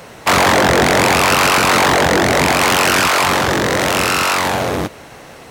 This is a lead synth sound I made for the XS24 on the Nord Modular G2 and Universal Audio UAD emulations of the Neve EQs, LN1176 Limiter, 88RS, Fairchild, and Pultec EQs. Also used the Joe Meek EQ from protools.
darkpsy, fm, g2, goa, lead, modular, nord, psytrance, synth